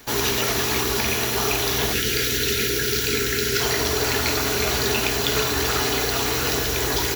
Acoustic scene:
restroom